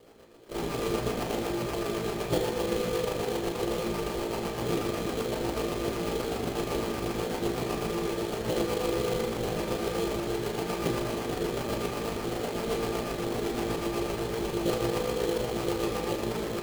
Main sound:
slide rail